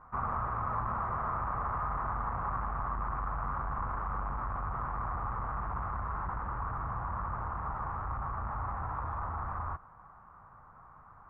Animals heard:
Gray Catbird